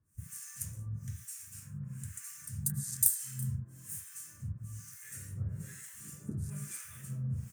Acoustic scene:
crowded indoor